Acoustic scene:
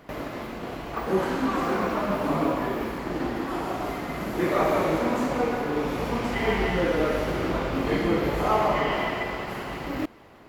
subway station